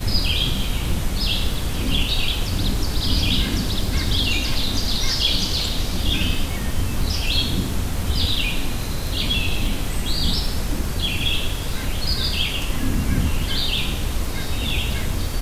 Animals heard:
Black-capped Chickadee, Ovenbird, Red-eyed Vireo, White-breasted Nuthatch, White-throated Sparrow